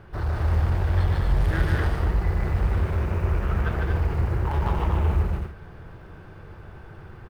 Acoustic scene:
street